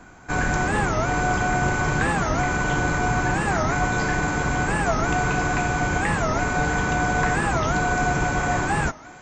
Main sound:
pump